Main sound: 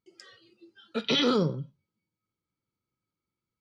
throat clearing